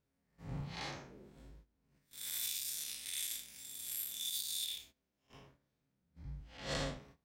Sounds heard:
door open close, keychain